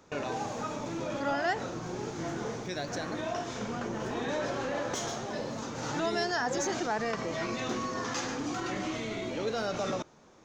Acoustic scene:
restaurant